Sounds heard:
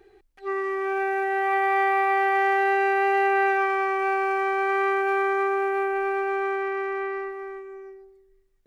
wind instrument and woodwind instrument, musical instrument, music